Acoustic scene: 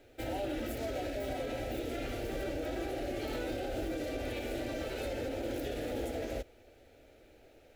subway station